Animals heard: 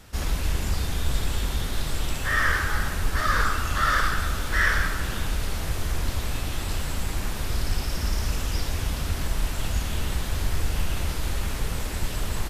American Crow, Black-capped Chickadee, Northern Parula